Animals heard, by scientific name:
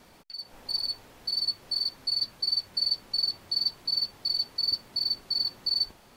Gryllus bimaculatus